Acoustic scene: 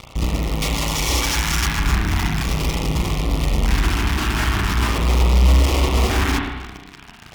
street